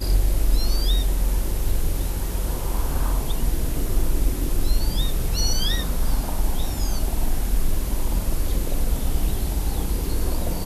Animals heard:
Eurasian Skylark, Hawaii Amakihi